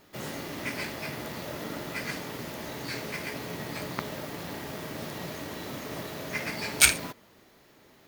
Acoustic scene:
park